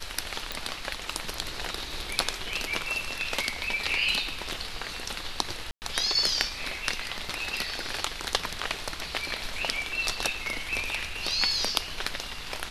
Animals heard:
Hawaii Akepa, Hawaii Amakihi, Omao, Red-billed Leiothrix